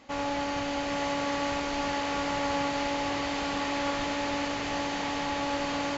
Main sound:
fan